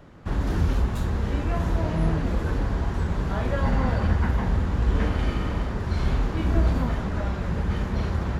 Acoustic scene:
subway